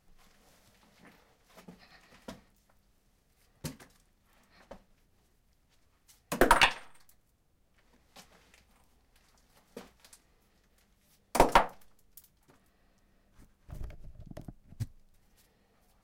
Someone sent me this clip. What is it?
more throwing
another recording of a rock or stone being thrown in a london house (outside)